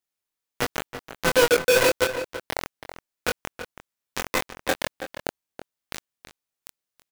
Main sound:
mosquito